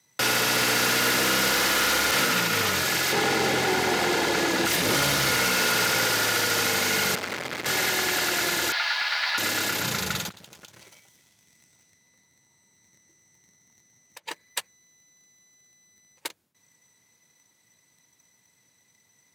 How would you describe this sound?
A Hyundai IX35 can be heard.
It is started, runs a bit with isolated revs, and is turned off again.
Before and after startup you can hear the car's control electronics.
Equipment:
Beyerdynamic MCE 86 N(C)
Zoom H4n
File:
Mono
My file naming scheme follows the UCS (Universal Category System) guidelines.